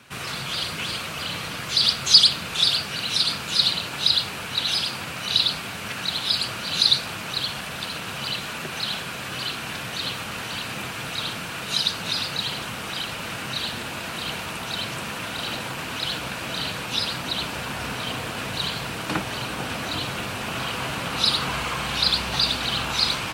19072014 early saturday morning
An early Saturday morning with lots of birds, traffic, and a car pulling out of drive. Quite simple really
birds, field-recording, traffic, morning, ambience, car